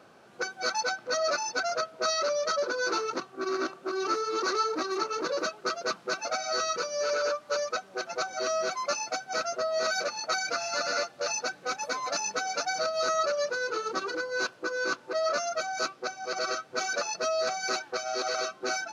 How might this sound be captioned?
Lu Xun Park Harmonica - Shanghai
Lu Xun Park in the Hongkou area of Shanghai is the traditional place for aspiring musicians to gather and practice. Recorded here is a fine example of harmonica playing, Shanghai, People's Republic of China.
practice, musician, echo